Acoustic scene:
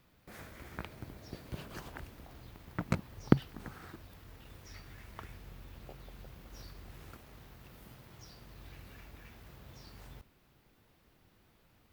park